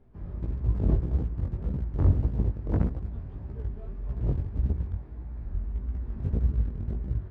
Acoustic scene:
street